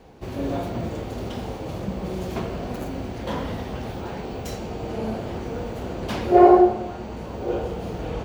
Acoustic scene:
cafe